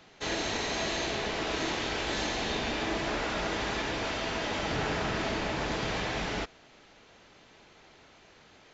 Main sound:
fan